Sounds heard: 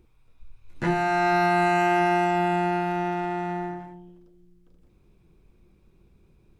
bowed string instrument, musical instrument, music